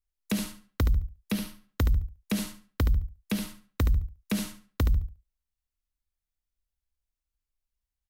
Thorns to the Beat
Simple Drum loop made in ACID Pro with Waves Platinum